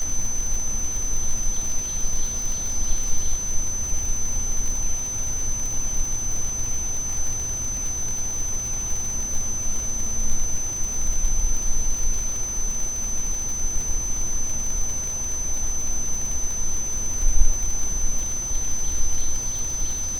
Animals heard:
Ovenbird